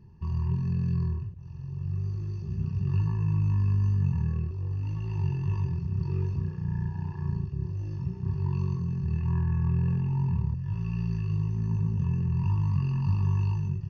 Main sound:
snoring